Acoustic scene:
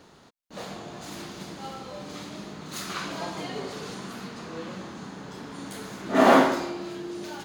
restaurant